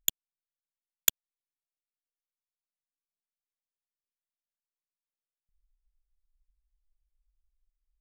Simple 5.1 (with LFE backed in) surround test file created from a click sound.
The file uses the following configuration:
- Left
- Right
- Center
- LFE
- Left surround
- Right surround